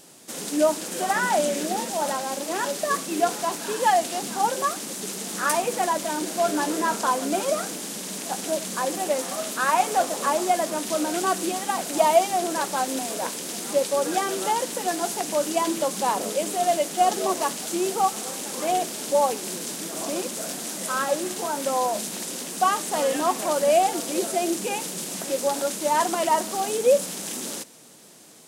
20160309 04.spanish.talk.n.rain
Noise of rain on pavement + talk from a guide explaining (in Spanish) a legend on the Iguazú waterfalls. PCM-M10 recorder, with internal mics. Recorded at Brazilian side of Iguazú waterfalls
female, field-recording, rain, Spanish, talk, tourists, voice